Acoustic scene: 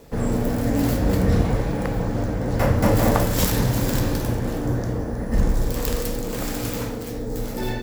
elevator